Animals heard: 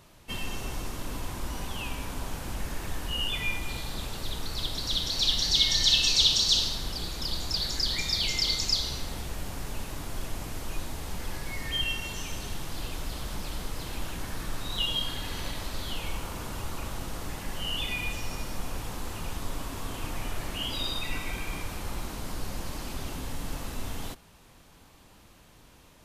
Ovenbird, Veery, Wood Thrush